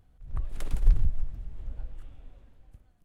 Colom repetit
eliminar, UPF-CS12